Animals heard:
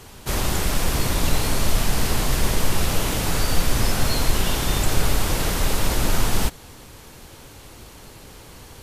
Eastern Wood pewee, Hermit Thrush